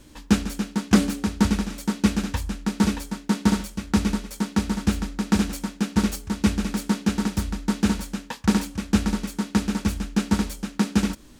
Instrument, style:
drum kit, latin